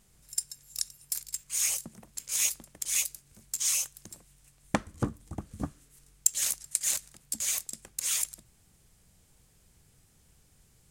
Peling Carrots
chef, EM172, LM49990, Primo, vegetables